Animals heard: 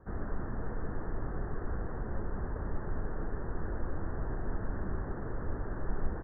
Ovenbird